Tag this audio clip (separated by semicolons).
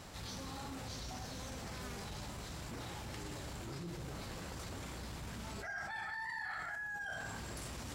field-recording; birds; ambience; roosters; Philippines; countryside; Oriental-Mindoro; insects; voices; People